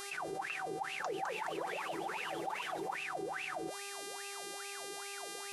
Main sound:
valve